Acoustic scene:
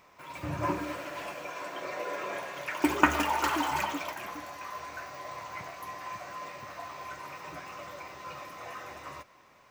restroom